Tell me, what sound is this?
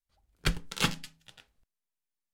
Balloon-Strain-03
Strain on an inflated balloon. Recorded with Zoom H4
strain, balloon